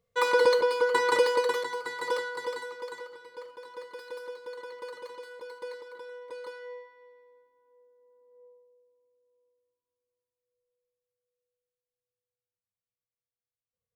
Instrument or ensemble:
dan tranh